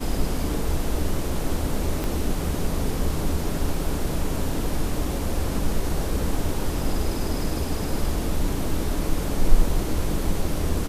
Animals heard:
Dark-eyed Junco